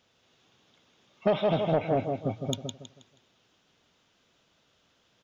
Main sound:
laughter